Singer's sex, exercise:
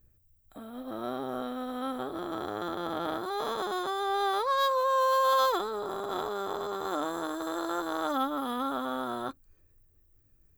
female, arpeggios